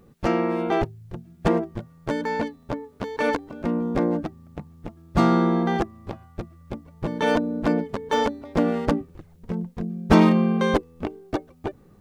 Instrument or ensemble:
acoustic guitar